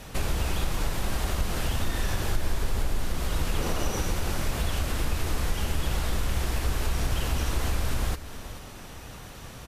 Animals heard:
Blue Jay, Red-eyed Vireo